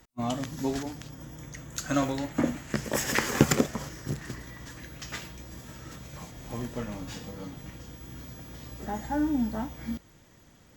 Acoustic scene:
restaurant